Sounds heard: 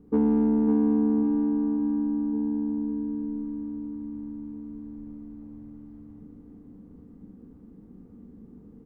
mallet percussion, percussion, musical instrument, music